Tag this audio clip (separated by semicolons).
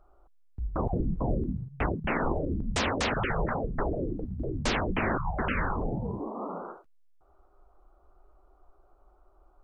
digital; synthetic; additive; synth; synthesizer; weird; noise